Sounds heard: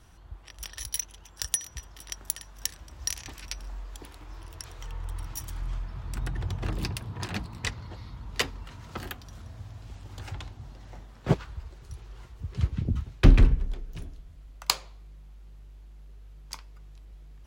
door open close, keychain, light switch